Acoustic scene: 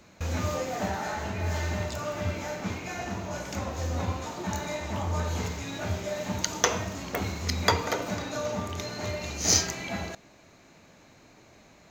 restaurant